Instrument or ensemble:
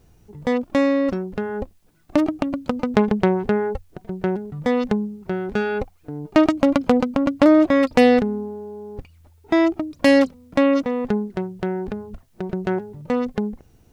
acoustic guitar